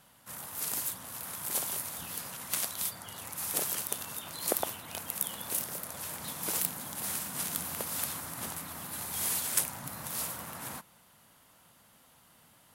Footsteps on grass 2
Footsteps on grass recorded with Zoom H4
ambient, ambience, recording, soundscape, field, atmophere